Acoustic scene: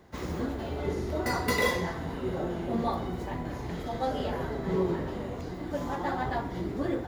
cafe